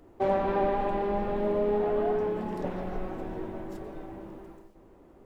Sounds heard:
race car and auto racing, accelerating and revving and vroom, car, motor vehicle (road), vehicle, engine